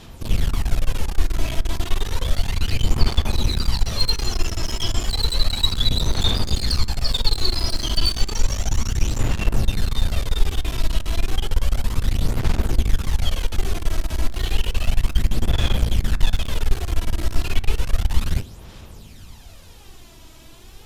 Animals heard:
Blue Jay, Hermit Thrush, Red-eyed Vireo, Winter Wren